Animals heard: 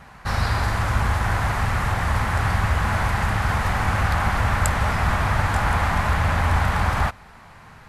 Common Yellowthroat